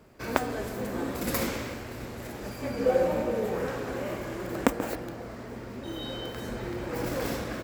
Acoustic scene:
subway station